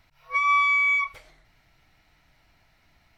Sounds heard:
wind instrument and woodwind instrument, musical instrument, music